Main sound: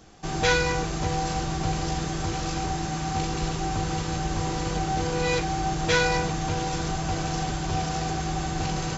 slide rail